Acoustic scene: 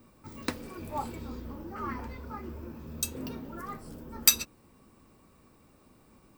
kitchen